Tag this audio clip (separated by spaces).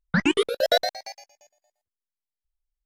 game gameaudio indiegame sfx Soundeffects